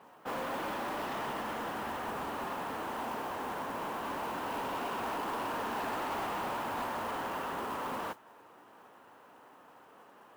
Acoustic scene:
street